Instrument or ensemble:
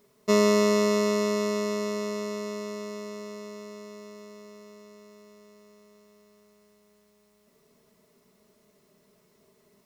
clavisynth